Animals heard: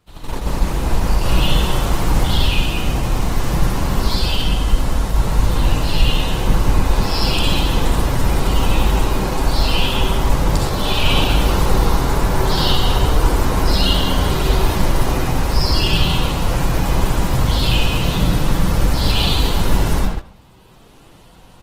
Red-breasted Nuthatch, Red-eyed Vireo